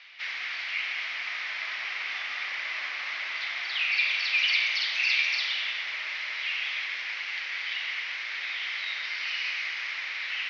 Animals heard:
American Robin, Black-throated Blue Warbler, Ovenbird, Red-eyed Vireo